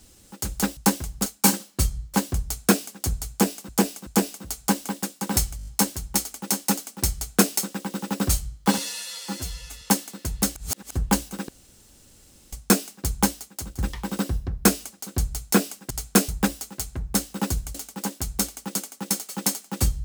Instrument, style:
drum kit, dance